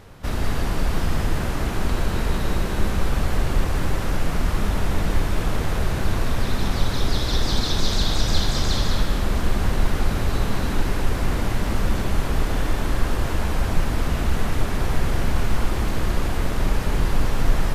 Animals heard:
Ovenbird, Winter Wren